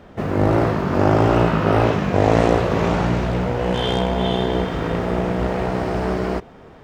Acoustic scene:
street